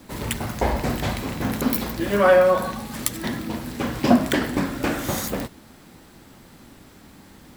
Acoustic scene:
restaurant